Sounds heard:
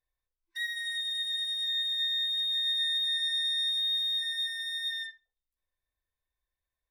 wind instrument and woodwind instrument, musical instrument, music